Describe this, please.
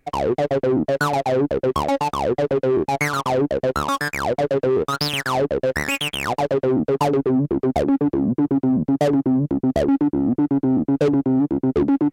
tb-03 120-40bpm random03
Sampled from my Roland tb-03. Created by using the randomize function and with the built-in distortion turned up. The tempo is lowered at the end.